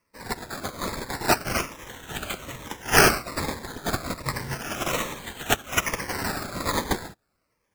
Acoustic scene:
kitchen